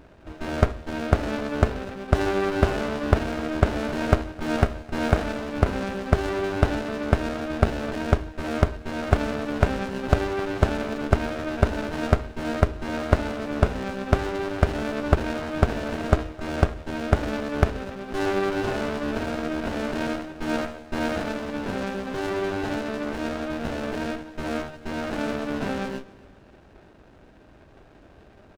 protoplasto jędrzej lichota
Piece of sound production made by my student Jędrzej Lichota. He paricipates in Ethnological Workshops. Anthropology of sound that I conduct in the Department of Ethnology and Cultural Ethnology at AMU in Poznań.
ambience, anthropology-of-sound, music, Pozna, synth